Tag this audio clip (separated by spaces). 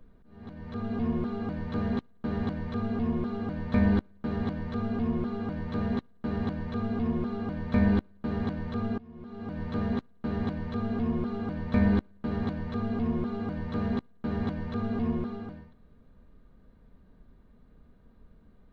120bpm blip1 loop